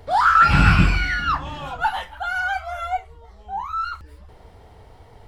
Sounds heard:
screaming, human voice